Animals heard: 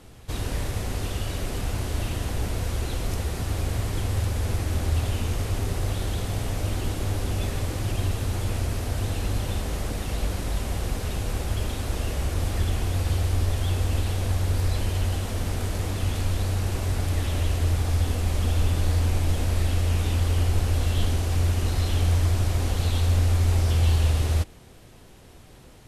Red-eyed Vireo